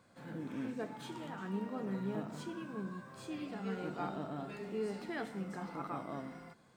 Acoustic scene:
crowded indoor